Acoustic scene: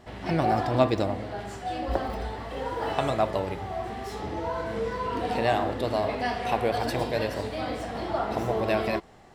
cafe